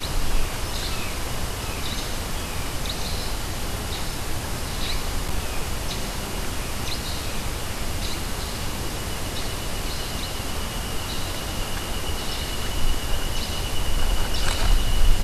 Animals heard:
Black-headed Saltator